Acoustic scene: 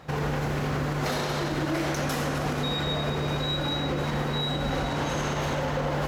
subway station